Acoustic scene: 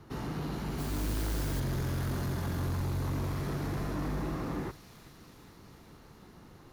residential area